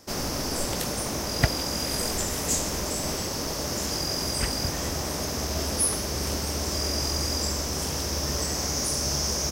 Costa Rica 6 Jungle Birds Insects
summer, hike, birds, central-america, insects, jungle